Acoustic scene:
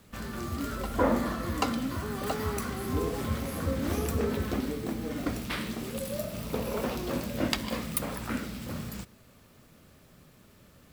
restaurant